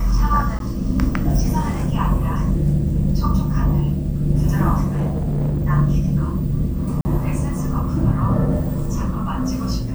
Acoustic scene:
elevator